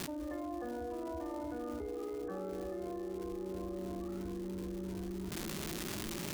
outdoor piano harp 3
A junked upright piano sits in my yard, 15 feet away from the street curb. (Of course, I deliberately put it there:) It's been sitting there for about 3 years, occasionally shedding pieces of wood after seasonal changes, rain, etc. I occasionally record it, checking its detuning process. Sometimes, I'll play it with sticks, throw pine cones at it, stuff leaves and twigs between the strings. The samples here are just a small tidbit of what's played...perhaps I'll create an album entirely out of these recordings. Pardon the ambient sounds, but if you like it, perhaps I can synchronize my playing with (my backyard) eagle screeches when they choose to groove with me.
Piano-strings, Detuned-piano, Rusty-wires, Rusty-strings, la-Stephen-Scott, Detuned, beautiful-decay, Weathered-piano